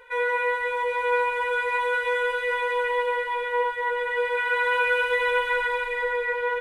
A recording of my friend, Egan, playing the flute that I have edited into a drone